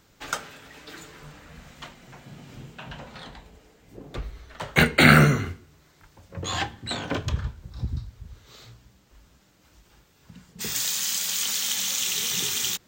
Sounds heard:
door open close, light switch, running water, toilet flushing